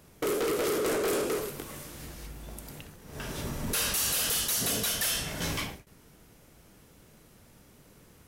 Soundscape LBFR Leslia VS Maurine
France, Labinquenais, Rennes, Soundscape